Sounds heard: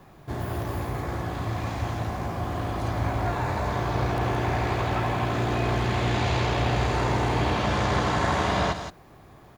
truck, motor vehicle (road), vehicle